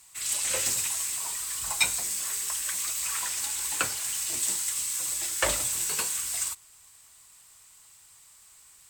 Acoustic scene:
kitchen